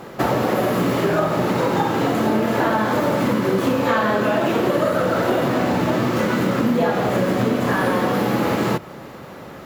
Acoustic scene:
crowded indoor